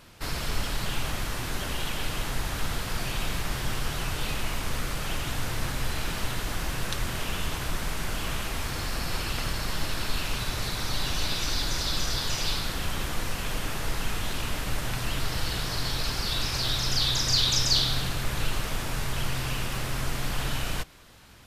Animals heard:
Ovenbird, Pine Warbler, Red-eyed Vireo